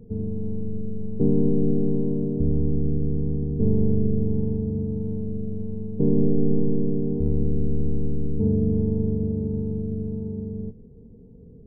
Ambience for a musical soundscape for a production of Antigone
deep, musical, electric-piano, ambient, bass, soundscape, dark